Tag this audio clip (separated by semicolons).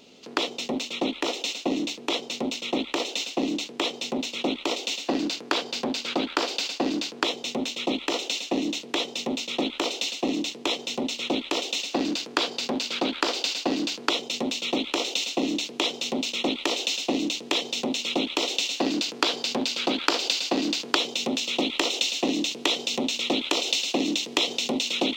crescendo; dance; electronica; harmonic